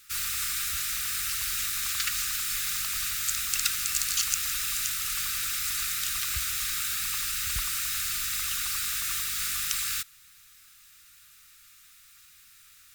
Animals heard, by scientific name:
Poecilimon ebneri